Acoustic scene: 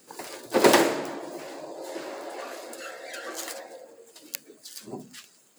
elevator